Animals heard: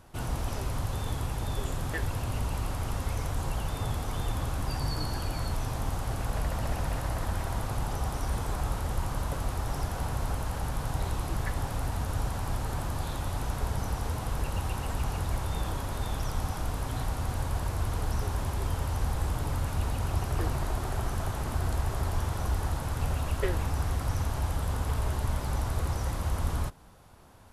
American Robin, Blue Jay, Eastern Kingbird, Gray Catbird, Red-winged Blackbird